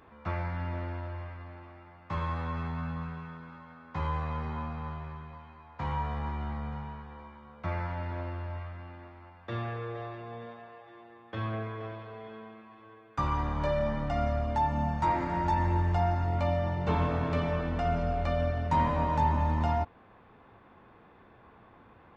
Eerie Piano Intro & Buildup (Without Rev-Crash)
but without the reverse crash for a more smooth ending.
spooky, intro, scary, sound, piano, eerie, buildup, mystical, creepy, moody, custom, melodic